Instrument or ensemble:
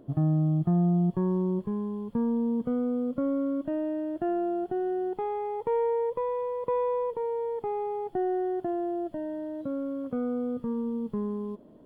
electric guitar